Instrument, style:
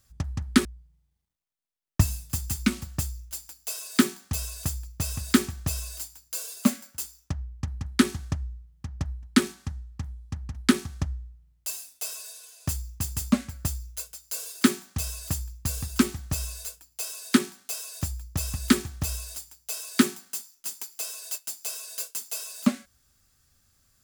drum kit, hiphop